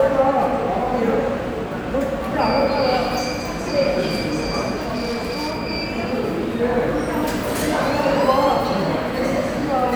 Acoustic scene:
subway station